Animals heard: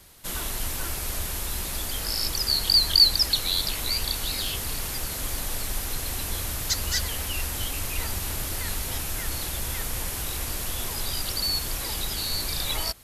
Eurasian Skylark, Hawaii Amakihi